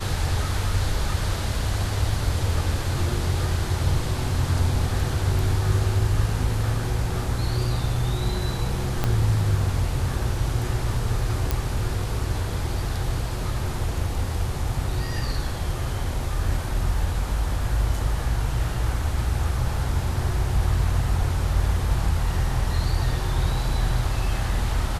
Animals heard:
Blue Jay, Eastern Wood-Pewee